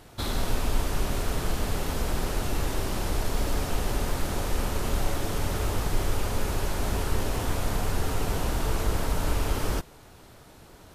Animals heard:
Ovenbird